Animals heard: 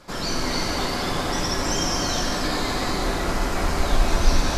Great Kiskadee, Rufous-collared Sparrow, Yellow-backed Oriole